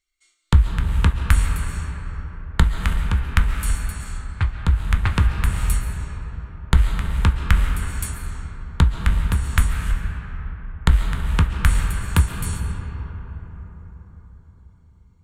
reverb short house beat 116bpm with-07
reverb short house beat 116bpm
dance, techno, electro, 116bpm, electronic, house, rave, club, trance, loop, beat